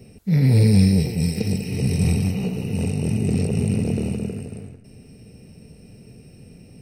Zombie growl grunt
A zombie is growling.